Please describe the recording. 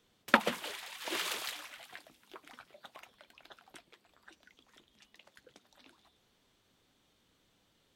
Stone On Water 03
Field-recording, Waves, water, Rock, Nature